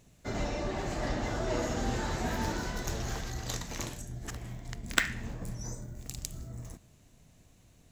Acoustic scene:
elevator